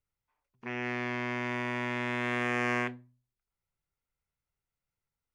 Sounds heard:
wind instrument and woodwind instrument, musical instrument, music